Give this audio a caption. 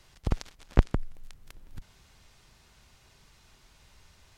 The sound of a stylus hitting the surface of a record, and then fitting into the groove.